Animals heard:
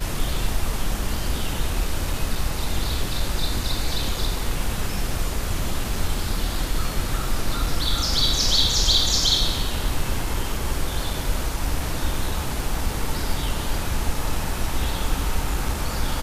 American Crow, Blackburnian Warbler, Ovenbird, Red-eyed Vireo